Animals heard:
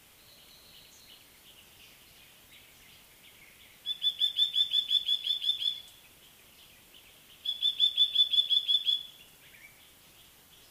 Black-collared Apalis